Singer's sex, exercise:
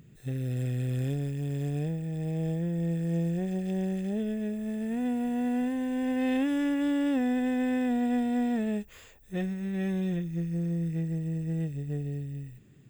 male, scales